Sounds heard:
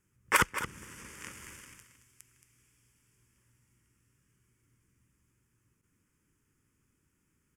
fire